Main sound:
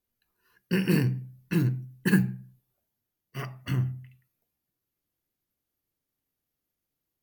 throat clearing